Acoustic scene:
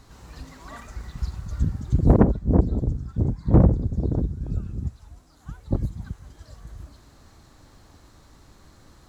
park